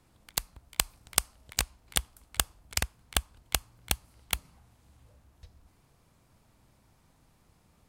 Sounds from objects that are beloved to the participant pupils at the Doctor Puigvert school, in Barcelona. The source of the sounds has to be guessed.
doctor-puigvert, mysounds, sonsdebarcelona